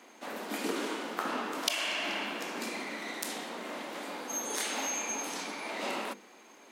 Foolin around with pieces of metal in a trainyard hall in Sweden.
clipping, hall, hit, metal, sweden, train